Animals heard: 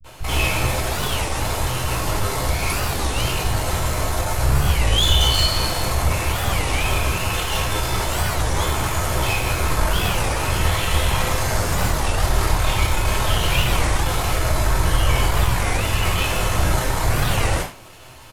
American Robin, Wood Thrush